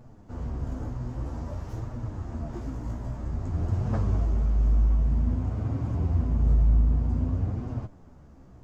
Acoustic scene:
bus